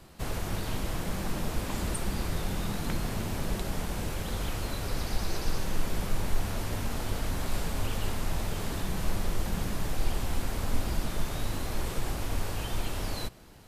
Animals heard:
Black-throated Blue Warbler, Eastern Wood pewee